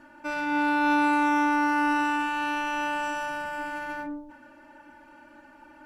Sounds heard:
bowed string instrument, musical instrument, music